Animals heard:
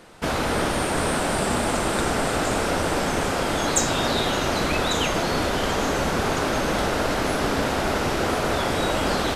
Rufous-breasted Wren